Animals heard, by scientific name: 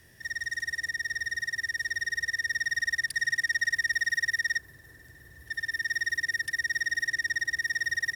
Oecanthus californicus